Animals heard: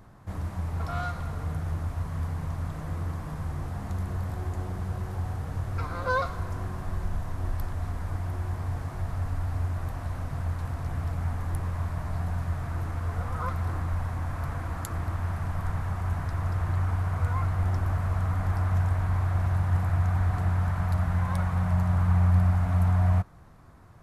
Canada Goose